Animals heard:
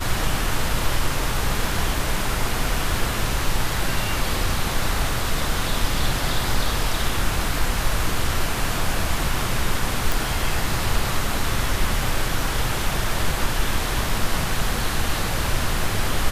Ovenbird